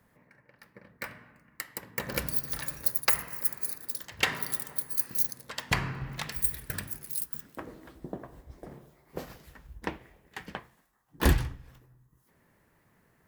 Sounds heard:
door open close, footsteps, keychain